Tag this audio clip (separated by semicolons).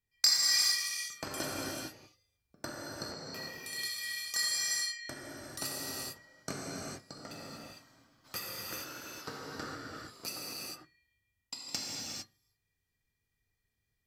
sfx; sound; foley; glass; indoor; wine; sounddesign